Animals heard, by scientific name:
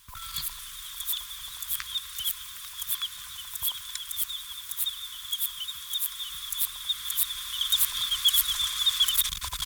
Antaxius spinibrachius